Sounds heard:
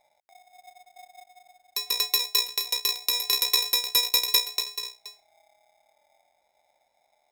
bell